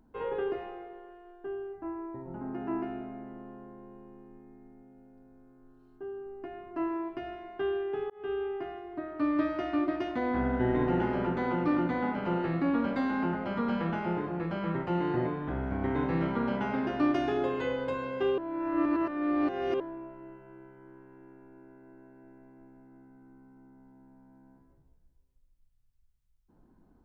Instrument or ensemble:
solo piano